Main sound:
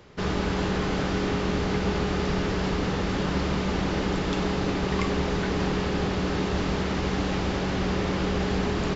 pump